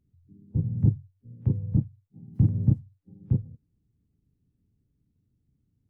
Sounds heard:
bass guitar, guitar, plucked string instrument, musical instrument, music